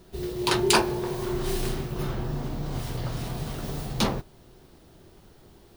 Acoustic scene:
elevator